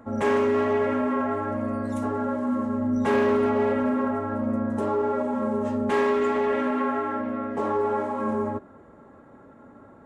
La volée cloches d'Amiens Cathedral france
this is the sound of the bells at the amiens cathedral in france ,recorded with a blackberry voice note .